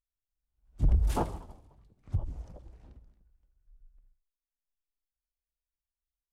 Monster Footsteps 01
This is an edited file of an artificial monster created with sinths, real steps and multi-band EQ. Hope you like and find it helpfull
Effect, Monster, footsteps